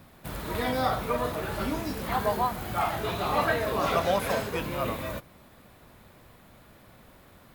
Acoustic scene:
crowded indoor